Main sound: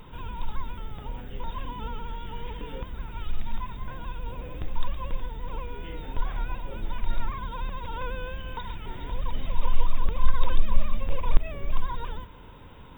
mosquito